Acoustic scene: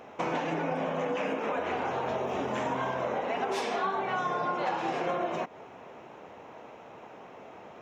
cafe